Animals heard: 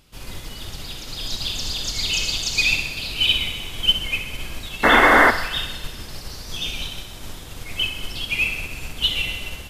American Robin, Black-throated Blue Warbler, Black-throated Green Warbler, Ovenbird, Red-eyed Vireo, Wood Thrush